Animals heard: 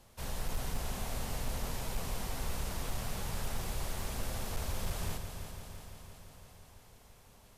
Hermit Thrush